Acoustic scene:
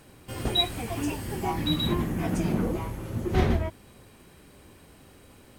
bus